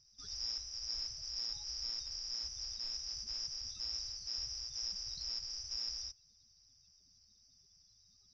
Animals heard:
Piratic Flycatcher, Screaming Piha